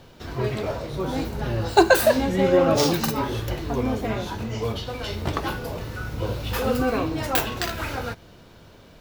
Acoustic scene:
restaurant